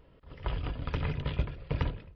Hitting Stairs Suitcase 03
Short version of dragging the suitcase. Can be used for animation, movie or anything related to suitcases or dragging stuff.
Thank you for the effort.